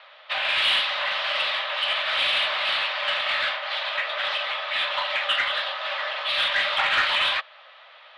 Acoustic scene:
restroom